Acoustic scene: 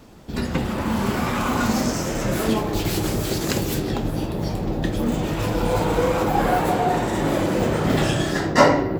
elevator